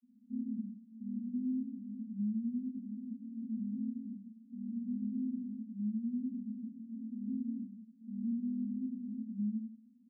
quantum radio snap033
Experimental QM synthesis resulting sound.
drone, soundeffect, sci-fi, experimental, noise